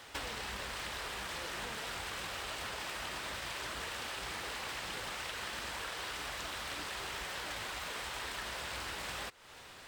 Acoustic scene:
park